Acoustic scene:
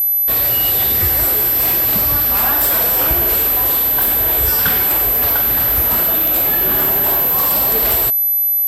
crowded indoor